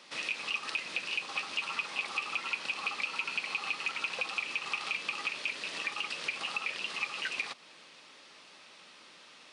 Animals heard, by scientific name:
Boana prasina, Elachistocleis bicolor, Sphaenorhynchus surdus